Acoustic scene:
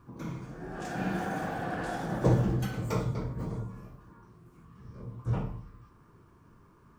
elevator